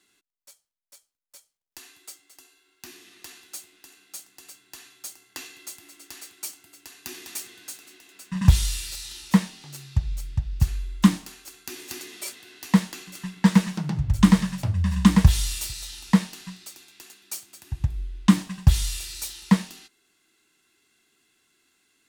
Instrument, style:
drum kit, pop